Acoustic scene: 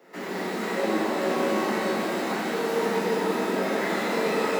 crowded indoor